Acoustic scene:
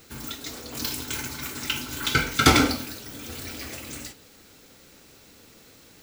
kitchen